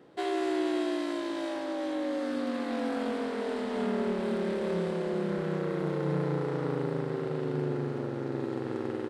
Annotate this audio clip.
10-01-08 Waikiki Thunderbolt 1000T high pitched
Wednesday, October 1st, 2008. 11:45am. Civil Defense monthly test of a Federal Signal 1000T (3-phase, 5/6 port ratio, "high" chopper voltage tap). This siren is located at the Waikiki Library. I was at about 100ft away from it. Used an Edirol R-09(AGC off, LOW CUT on, MIC GAIN low, INPUT LEVEL 30) + Sound Professionals SP-TFB-2 Binaurals.
Strangely higher pitched than other Thunderbolt 1000Ts. This one sounded but did not rotate, hence the steady sound output.